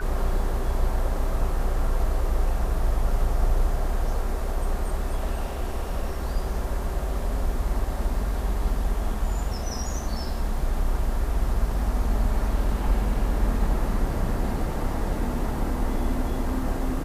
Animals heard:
Black-throated Green Warbler, Blackpoll Warbler, Blue Jay, Brown Creeper, Red-winged Blackbird